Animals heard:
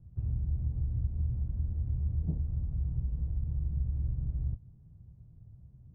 Gray Catbird